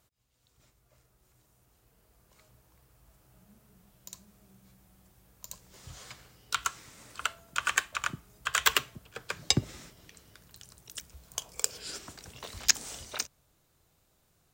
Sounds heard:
cutlery dishes, keyboard typing